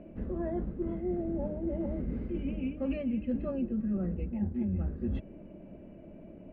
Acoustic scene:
car